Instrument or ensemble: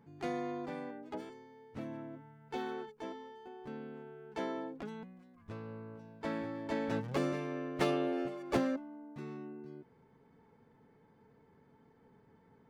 acoustic guitar